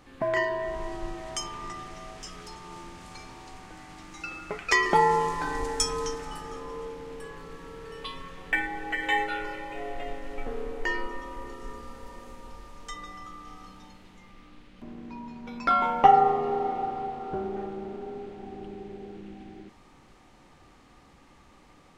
Recorded live to disk utilizing many samples of a glass marimba and metal windchimes, subsequently edited and expanded in BIAS Peak.